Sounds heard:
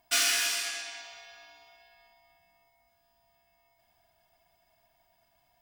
hi-hat, cymbal, percussion, musical instrument, music